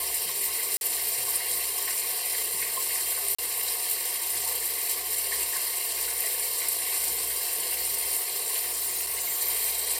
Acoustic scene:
restroom